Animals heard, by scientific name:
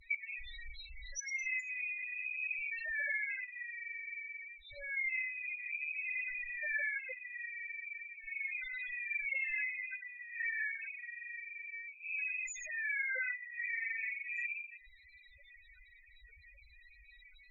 Adenomera diptyx, Physalaemus albonotatus